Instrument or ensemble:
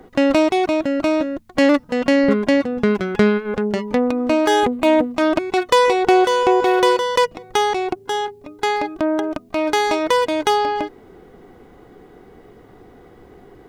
acoustic guitar